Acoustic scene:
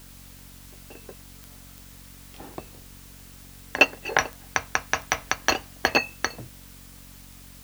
kitchen